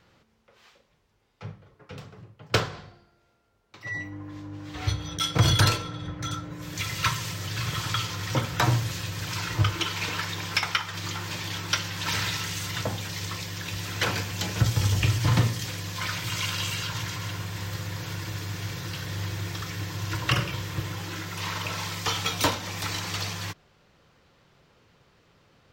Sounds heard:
cutlery dishes, microwave, running water